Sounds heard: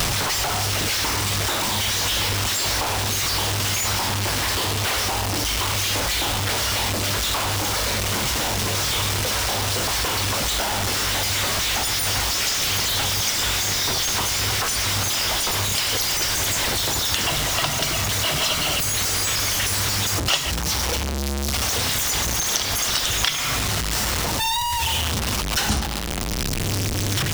door open close, footsteps, keychain